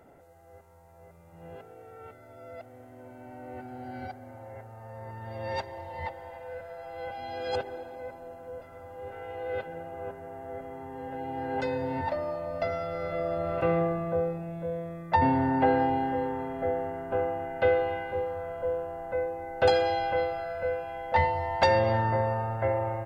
True Identity (1)
Compostion, piano, stereo, tube